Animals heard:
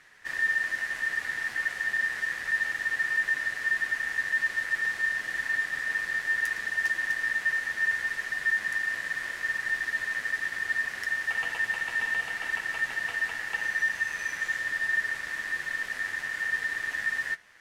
Black-throated Blue Warbler, Yellow-bellied Sapsucker